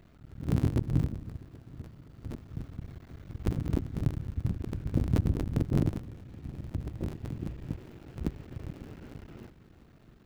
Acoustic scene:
residential area